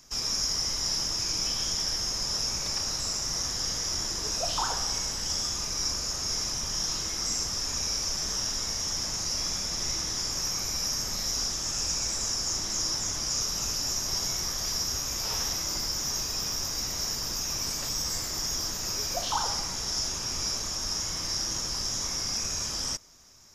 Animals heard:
Hauxwell's Thrush, Russet-backed Oropendola, Spix's Guan, Undulated Tinamou, unidentified bird